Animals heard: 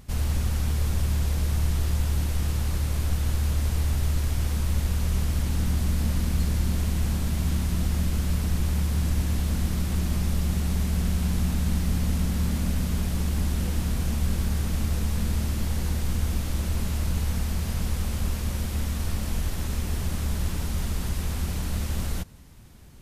Black-throated Green Warbler